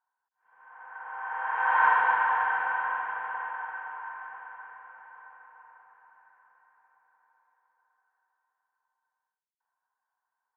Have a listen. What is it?
A reverb tail swell, pitched to a 5th.
[Key: Noise based]